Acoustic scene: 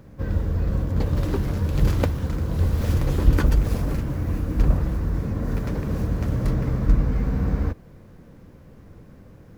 car